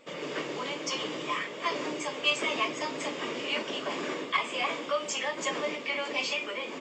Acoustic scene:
subway